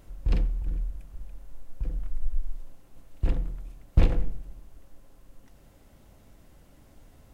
Making noises with a wooden closet, some bassy sounds as well. Recorded in Stereo (XY) with Rode NT4 in Zoom H4.